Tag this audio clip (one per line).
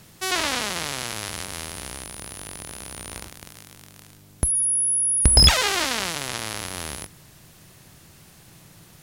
atari
lofi
noise